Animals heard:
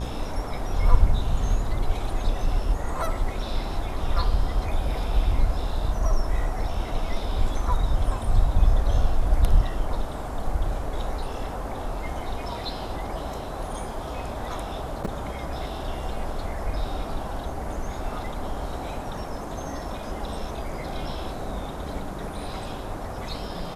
Brown-headed Cowbird, Red-winged Blackbird